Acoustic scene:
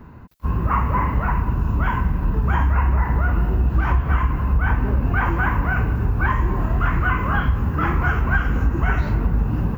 park